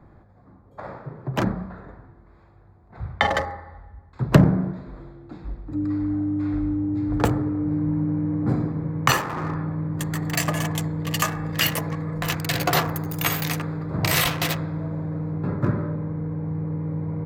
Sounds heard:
cutlery dishes, footsteps, microwave, wardrobe drawer open close